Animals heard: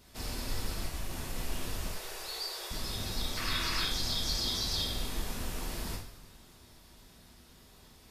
Dark-eyed Junco, Eastern Wood pewee, Ovenbird